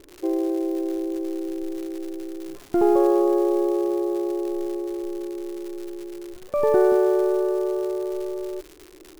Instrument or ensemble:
electric guitar